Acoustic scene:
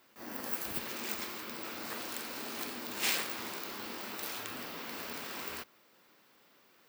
elevator